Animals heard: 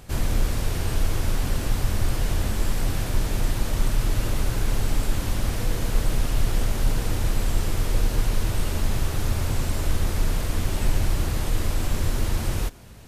Hermit Thrush